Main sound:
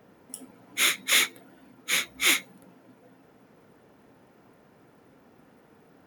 sniff